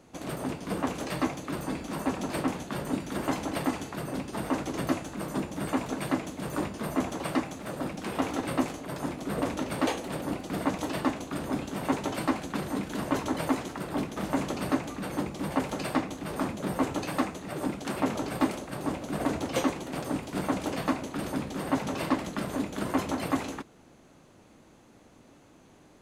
Wooden Gear inside of old Watermill
That sound was recorded in Mai 2016 inside an old watermill house in Bavaria, where the old waterwheel still drives a wooden gear with cogwheels. Originally that watermill had several purposes like hammering, sawing, pressing oil from different fruits or producing paper.
external, field-recording, stereo, recorder